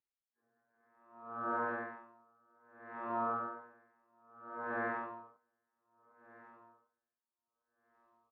magnetic field 2
SFX suitable for vintage Sci Fi stuff.
Based on frequency modulation.